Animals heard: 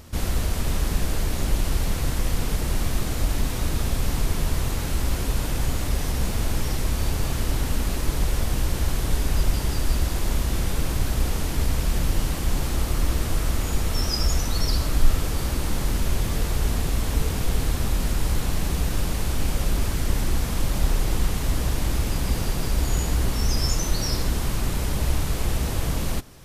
American Crow, Black-throated Green Warbler, Brown Creeper, Yellow-rumped Warbler